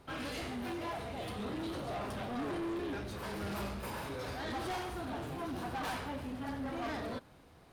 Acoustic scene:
restaurant